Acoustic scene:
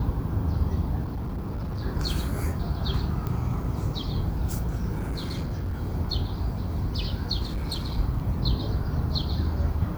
park